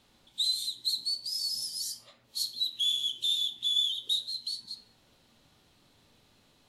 tooth whistle
whistling through my teeth
tooth, whistling